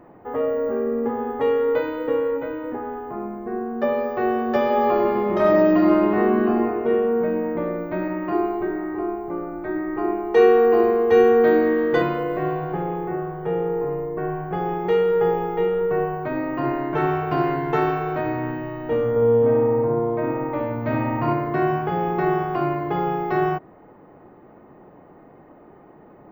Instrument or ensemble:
solo piano